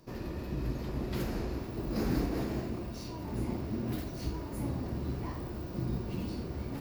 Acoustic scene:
subway